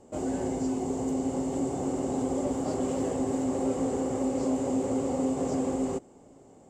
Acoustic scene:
subway